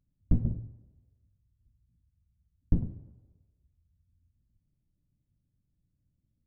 Wood Hit 01 Under Water
The file name itself is labeled with the preset I used.
Original Clip > Trash 2.
bang, percussion, scary, trashed